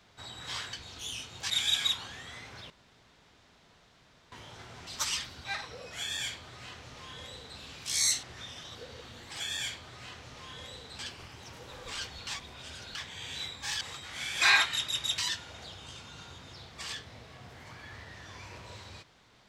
saz birds3
Various birds calling, including Hyacinth Macaw, Sun Conure, Green Wood-hoopoe, Speckled Pigeon and various lorikeets and grackles.